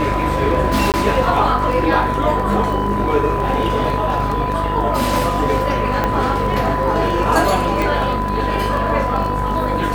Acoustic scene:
cafe